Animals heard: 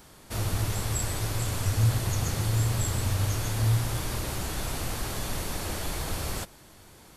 Andean Emerald